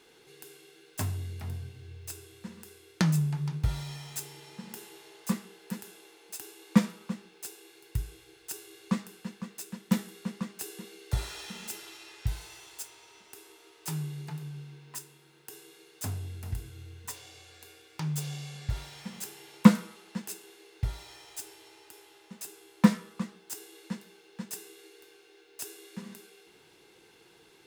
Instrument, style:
drum kit, jazz